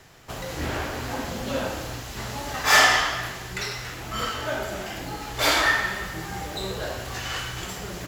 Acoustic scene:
restaurant